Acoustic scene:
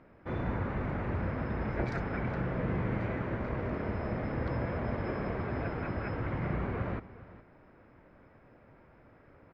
street